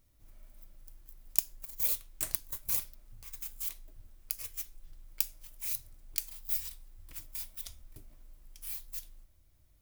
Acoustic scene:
kitchen